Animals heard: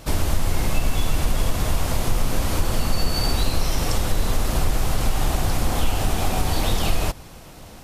Black-throated Green Warbler, Hermit Thrush, Scarlet Tanager